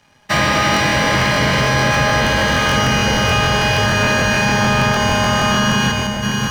HTX sound II
The 100% genuine and original HTX sound in stereo :P
3 merged samples featuring 21 group-panned notes with portamento and plenty dialed up effets like chorus, delay and reverb, everything except external panning, digial DC-filtering and volumeramps are comming straight out of the Novation X-station.
Rumor has it that the core of the original THX-sound actually was programmed in Csound in case you want to recreate the original. A google search will give you the right pointer.
Fixed high-pass version without the DC and normalized. Individually packed for freshness.